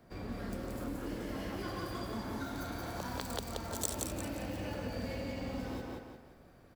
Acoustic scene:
subway station